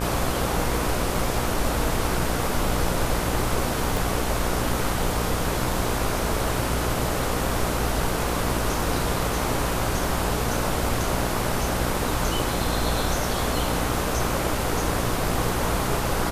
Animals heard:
Fox Sparrow, MacGillivray's Warbler